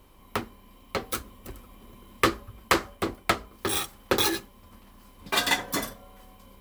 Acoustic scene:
kitchen